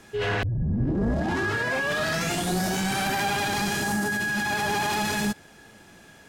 8-LCR-SFX
A Morphagene reel with 8 splices, each with 3 sounds panned left, centre and right